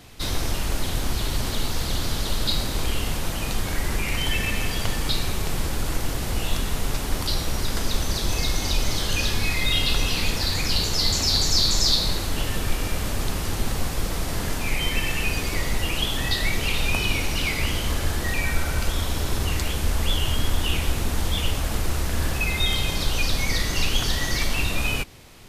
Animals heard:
Black-throated Green Warbler, Ovenbird, Red-eyed Vireo, Rose-breasted Grosbeak, Scarlet Tanager, Wood Thrush